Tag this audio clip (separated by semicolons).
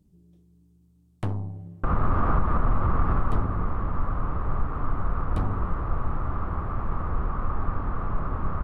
gong; percussion; ambient; field-recording; wind